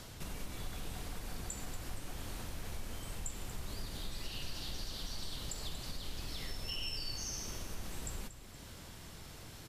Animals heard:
Black-throated Green Warbler, Eastern Phoebe, Ovenbird, Scarlet Tanager